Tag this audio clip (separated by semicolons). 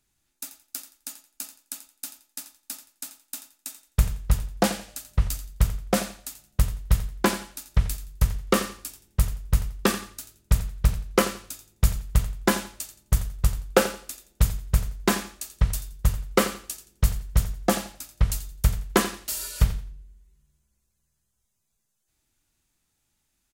92-bpm; beat; drum; drums; hiphop; loop; percs